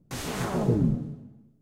Noise Shutdown
A shutdown sound effect I made for a game that includes noise in it. Can be used for computers, radios, comms, etc. shutting down.
computer, digital, effect, electronic, game, machine, noise, sci-fi, shutdown, sound-design, sounddesign, soundeffect, synth, weird